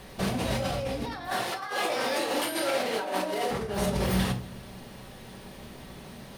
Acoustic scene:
restaurant